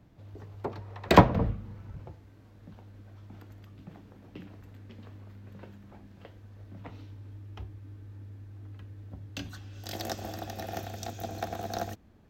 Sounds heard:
door open close, footsteps, running water